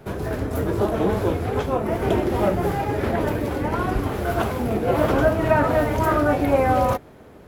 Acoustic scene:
crowded indoor